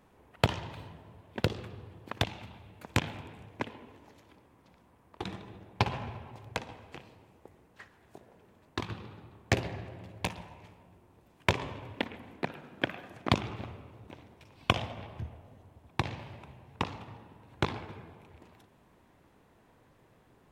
Basket ball on a concrete floor
Sounds recorded from a prision.
ball, basket, basketball, bounce, concrete, floor, play, prison